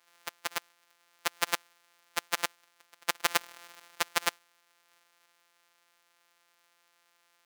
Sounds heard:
bird, wild animals, animal